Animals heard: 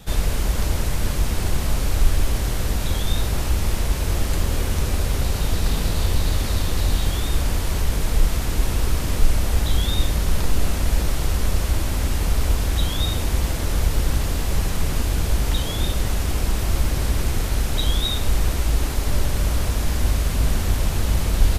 Ovenbird, Yellow-bellied Flycatcher